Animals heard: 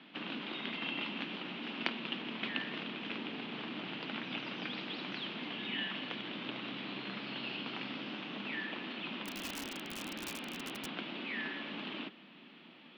Black-throated Blue Warbler, Chestnut-sided Warbler, Veery, Wood Thrush